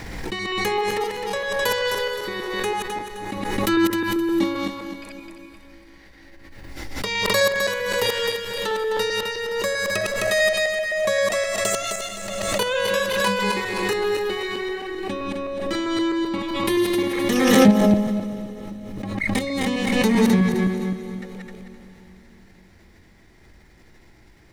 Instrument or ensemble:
acoustic guitar